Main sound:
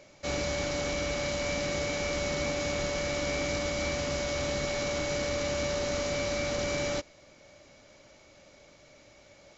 pump